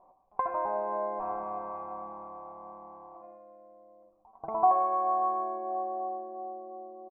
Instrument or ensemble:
electric guitar